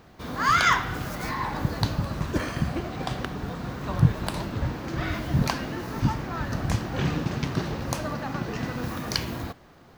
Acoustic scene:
residential area